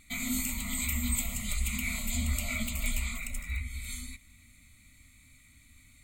Enigmatic Loop 1
A mix of a different loop percussions played by a percussionist.
Assemblage de plusieurs sons tous differents. Une bonne dizaine de sons empilés...Quelques effets de wah wah flanger et autres pigments sonores.
Bruit, Babil, Alien, Bizarre, Star, brew, Spoc, Speak, Noise, Talk